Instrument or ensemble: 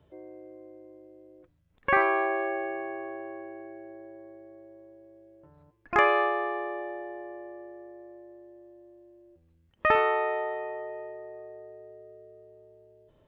electric guitar